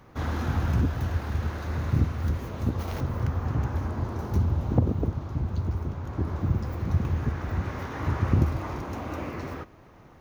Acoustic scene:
street